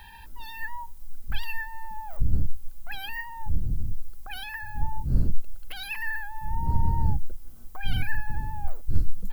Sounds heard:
meow, cat, domestic animals and pets, animal